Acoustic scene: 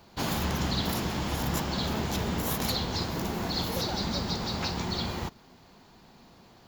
residential area